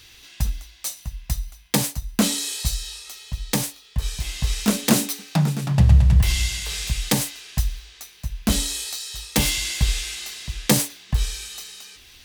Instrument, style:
drum kit, hiphop